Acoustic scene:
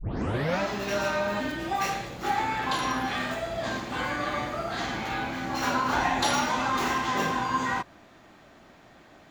cafe